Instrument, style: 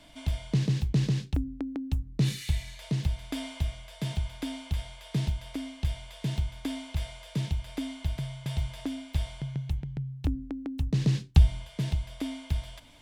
drum kit, afrocuban